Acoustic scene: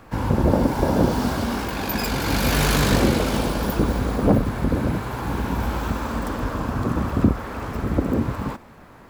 street